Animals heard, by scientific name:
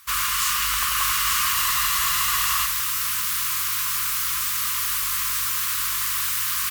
Poecilimon nobilis